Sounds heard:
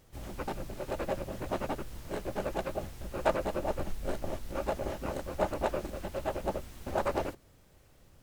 writing, domestic sounds and home sounds